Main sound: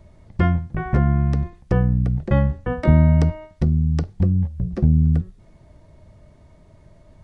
piano